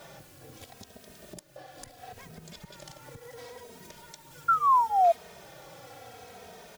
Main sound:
mosquito